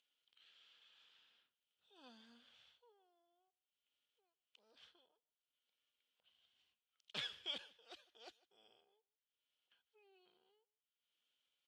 AS028438 grief
voice of user AS028438
affliction, anguish, grief, heartache, heartbreak, human, male, man, sorriness, sorrow, vocal, voice, woe, wordless